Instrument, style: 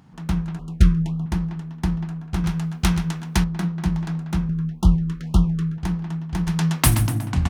drum kit, jazz